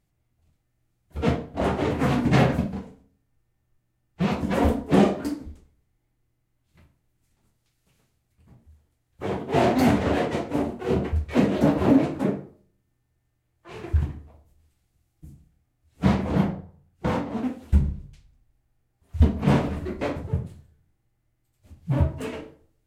Feet rubbing the bottom of the bathtub making squeaks no water in the tub